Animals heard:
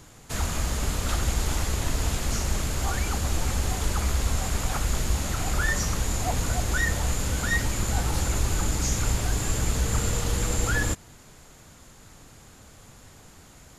Gray-headed Chachalaca, Rufous-capped Warbler